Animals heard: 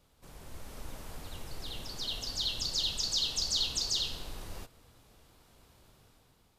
Ovenbird